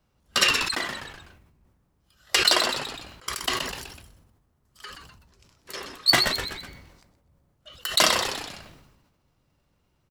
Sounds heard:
bicycle, vehicle